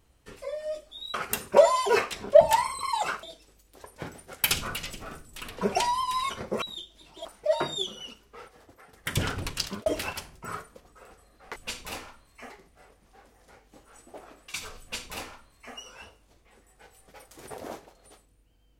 Dog whining and jumping on glass
A large doberman/labrador mix dog is in an excited state. She is trying to get out of the house to a cat outside. She is panting and whining and throwing herself against the glass sliding door. Recorded on a Zoom H4 and edited in Adobe Premiere Pro CC in Port Stephens, Australia, August 2015.
animal, bark, big, claws, cry, doberman, dog, door, excited, glass, jump, jumping, labrador, large, noisy, whimper, whine, whining, yelp